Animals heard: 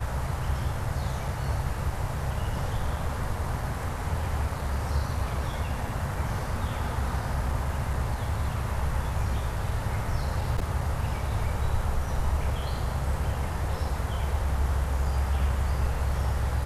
Gray Catbird